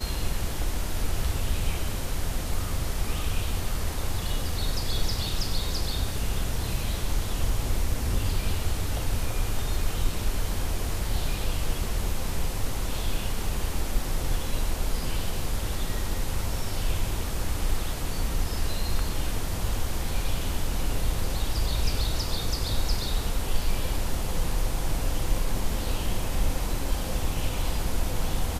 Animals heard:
Hermit Thrush, Ovenbird, Red-eyed Vireo